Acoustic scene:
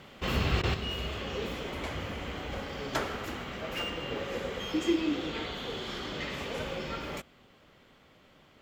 subway station